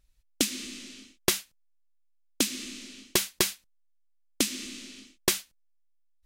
minimal drumloop just snare
acid, beats, club, dance, drop, drumloops, dub-step, electro, electronic, glitch-hop, house, loop, minimal, rave, techno, trance